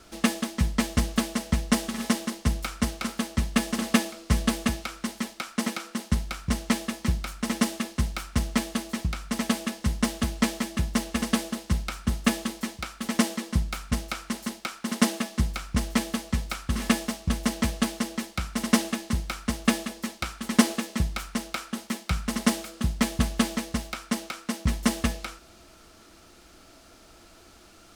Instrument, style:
drum kit, latin